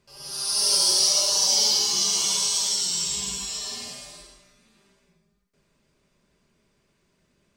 A strange, alien sound I made by blowing on the mic with some effects